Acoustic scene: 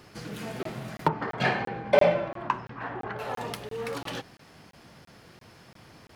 crowded indoor